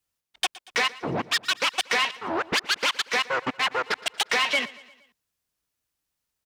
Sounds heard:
scratching (performance technique), musical instrument, music